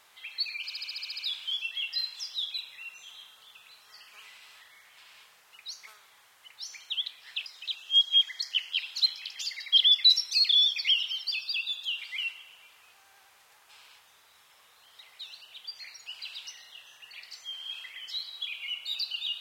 Suburban Forest Birds
The sound of birds singing in springtime in a suburban forest. It was recorded with the internal microphones of Sony PCM-D100 and then filtered to remove low-frequency rumble.
ambience, field-recording, birdsong, nature, spring, suburban, ambiance, birds, bird, forest